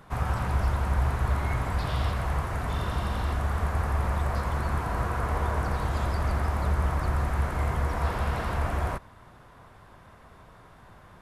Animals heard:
American Goldfinch, Common Grackle, Red-winged Blackbird